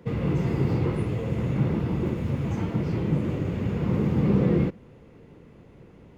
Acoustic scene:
subway